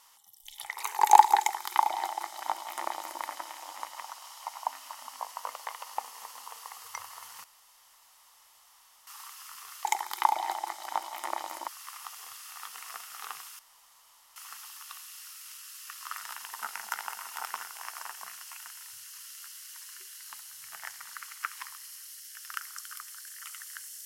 Pouring a fizzy drink or been into glass.
beer, liquid, pouring, soda